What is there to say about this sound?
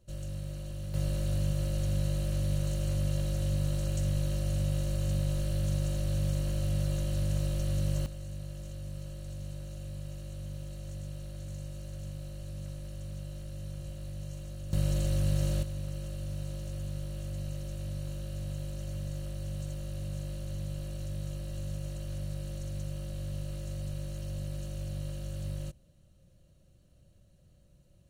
Stereo recording of my refrigerator inside my apartment.
kallio, listen-to-helsinki, torkkelinkuja, locativesoundws09